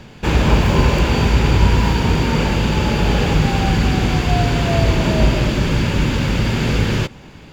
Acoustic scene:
subway